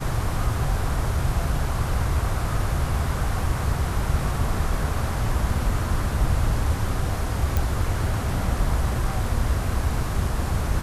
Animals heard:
Canada Goose